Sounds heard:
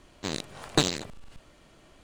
fart